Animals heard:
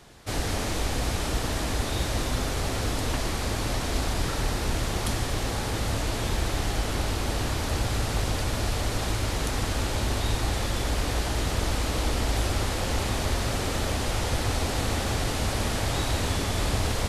Eastern Wood-Pewee